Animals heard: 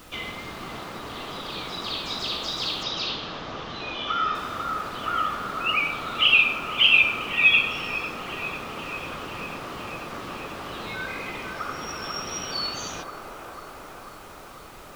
American Crow, American Robin, Black-throated Green Warbler, Ovenbird, Red-eyed Vireo, Tufted Titmouse, Wood Thrush